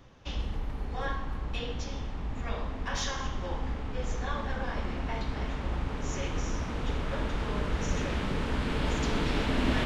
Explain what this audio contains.
Railway platform Frankfurt station pt1
Thats what a call a pretty good railwaystation athmos! Frankfurt mainstation, waiting on a platform. Love it! Primo EM172 mics into Sony PCM-D50.
field-recording, frankfurt, railway, station